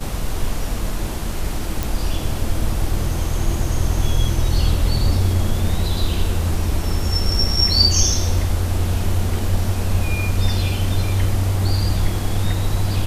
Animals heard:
Black-throated Green Warbler, Downy Woodpecker, Eastern Wood pewee, Hermit Thrush, Red-eyed Vireo